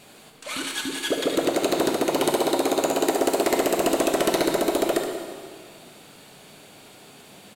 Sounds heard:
motorcycle, motor vehicle (road), vehicle